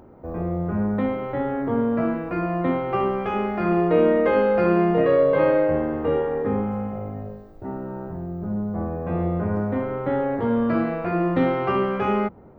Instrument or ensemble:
solo piano